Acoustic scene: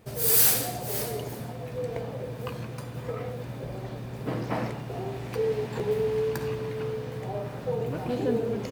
restaurant